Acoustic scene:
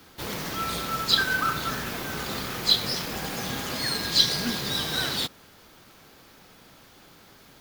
park